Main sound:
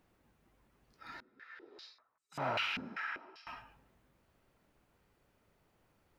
sigh